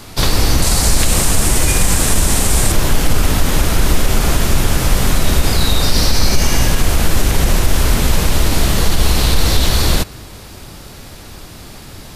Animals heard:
Black-throated Blue Warbler, Ovenbird